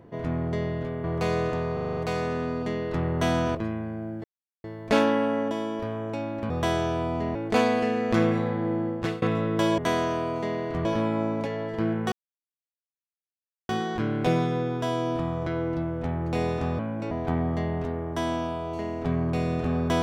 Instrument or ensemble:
acoustic guitar